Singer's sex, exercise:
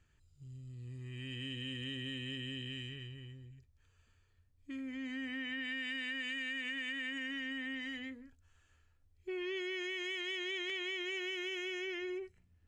male, long tones